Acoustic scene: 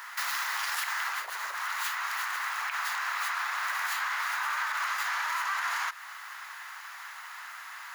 street